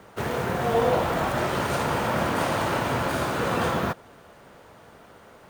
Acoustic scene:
residential area